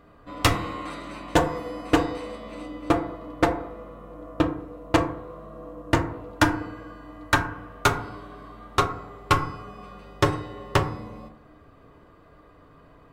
A skeleton is stumbling in the night, one foot missing, passing you at short distance and then vanishes in the shadows.
bones, creepy, darkness, ghost, haunted, horror, horror-effects, mystery, night, skeleton, spooky